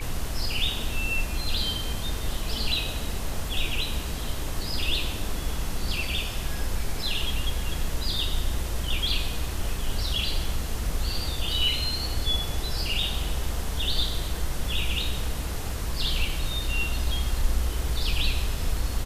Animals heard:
Black-throated Green Warbler, Eastern Wood pewee, Hermit Thrush, Red-eyed Vireo